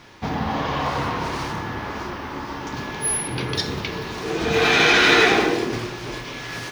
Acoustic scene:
elevator